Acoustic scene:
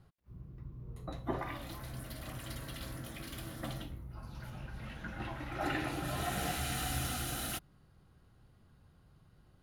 restroom